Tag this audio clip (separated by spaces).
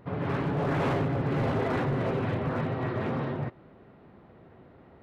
airplane congonhas aircraft